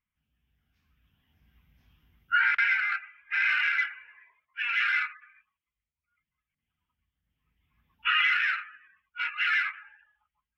Fox Screams
The sound of a wild fox screaming in our neighborhood in the middle of the night. This could be used as a pained yell of some sort. This sound is a part of the Screaming/Vocal Horror pack.